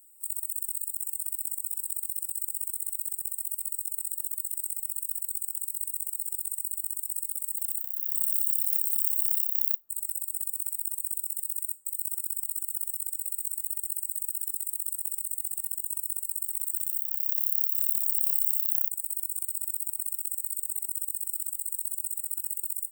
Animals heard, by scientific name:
Tettigonia viridissima